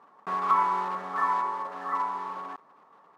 dist piano fragment 1
My Casio synth piano with distortion and echo applied. An excerpt from a longer recording.